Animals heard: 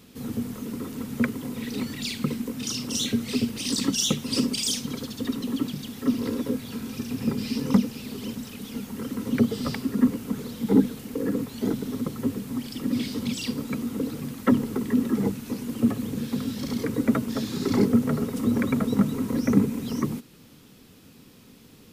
Ring-necked Dove, White-browed Sparrow-Weaver